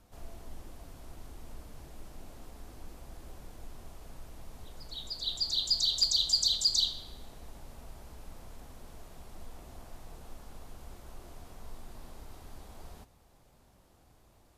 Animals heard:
Ovenbird